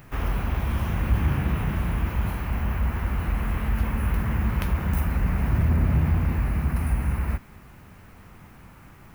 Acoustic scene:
residential area